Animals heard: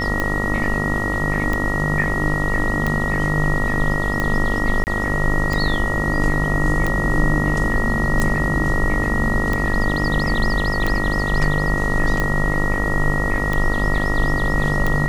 Erckel's Francolin, Hawaii Amakihi, Warbling White-eye